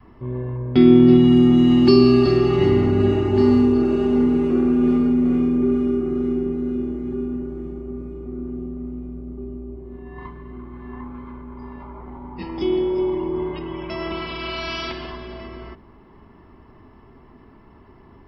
loop meditations no drums
same loop no drums
ambient, loop